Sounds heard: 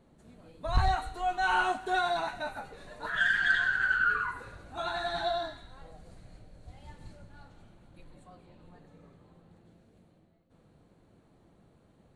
screaming, human voice